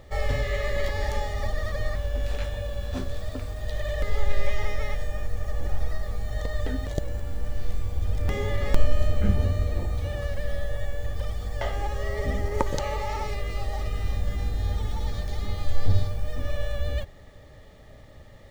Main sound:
mosquito